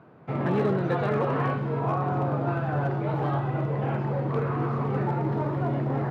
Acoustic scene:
restaurant